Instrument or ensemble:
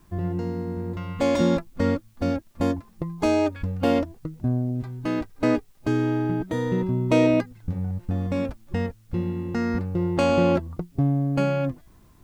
acoustic guitar